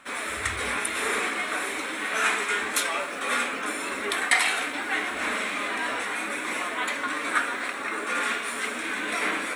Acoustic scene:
restaurant